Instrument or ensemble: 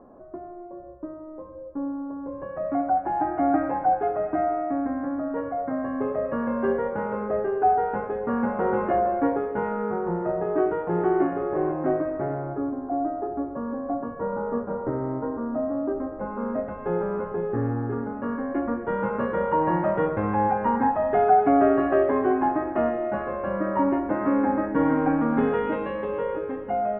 solo piano